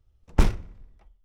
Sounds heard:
car, motor vehicle (road), vehicle